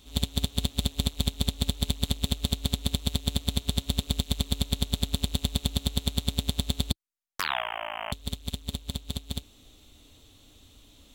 Various repetitive engine thrums and scientific glitches.